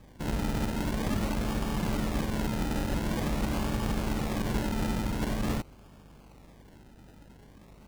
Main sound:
fan